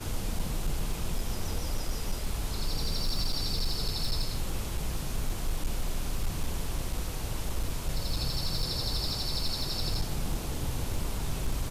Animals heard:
Dark-eyed Junco, Yellow-rumped Warbler